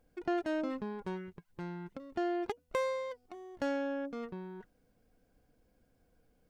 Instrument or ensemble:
acoustic guitar